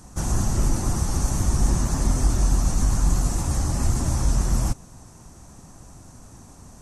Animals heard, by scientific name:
Neotibicen linnei